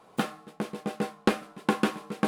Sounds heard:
drum, drum kit, percussion, musical instrument, music